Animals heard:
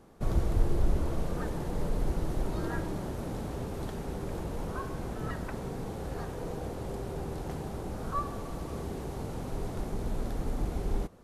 Canada Goose